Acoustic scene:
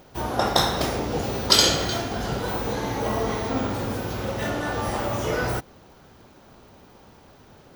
cafe